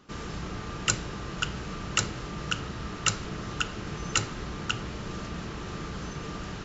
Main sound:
valve